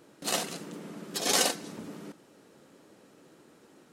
Machine loop 11
Various loops from a range of office, factory and industrial machinery. Useful background SFX loops
factory, print, machine, office, sfx, loop, industrial, plant, machinery